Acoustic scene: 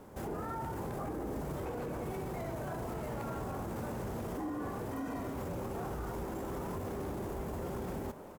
restaurant